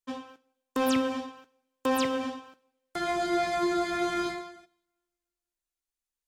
race countdown1
No need to mention me.
Simple race semaphore countdown.
This sound was made with Audacity Software, using a base sound and aplying some filters to it.
car, carreras, cars, coches, contador, countdown, counter, green, light, luces, luz, preparado, race, ready, red, roja, rojo, semaforo, semaphore, threetwoone, tresdosuno, verde